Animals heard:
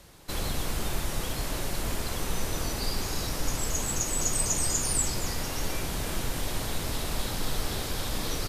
Black-throated Green Warbler, Blackburnian Warbler, Nashville Warbler, Ovenbird